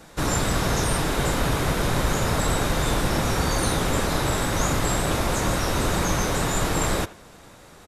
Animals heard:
Steely-vented Hummingbird